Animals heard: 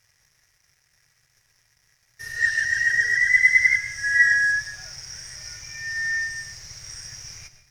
Amazonian Motmot, Black-faced Antthrush, Cinereous Tinamou, Hauxwell's Thrush, Plumbeous Pigeon, White-throated Toucan